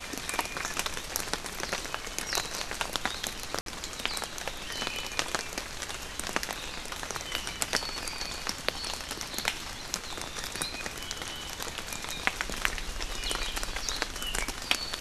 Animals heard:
Apapane, Iiwi